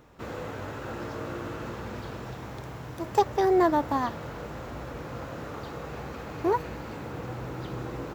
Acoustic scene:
residential area